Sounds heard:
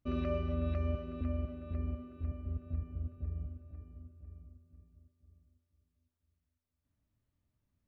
guitar, plucked string instrument, musical instrument, music